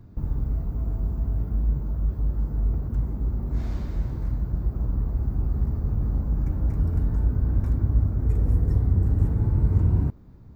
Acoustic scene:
car